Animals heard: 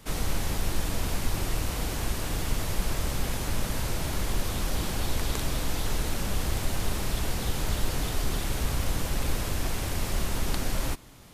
Ovenbird